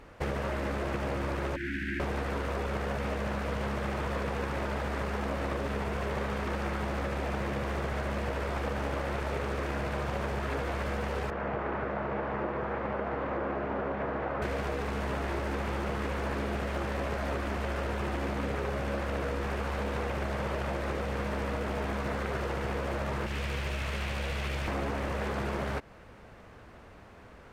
Airplane Sound
A sound of a fan up close sounding like an airplane.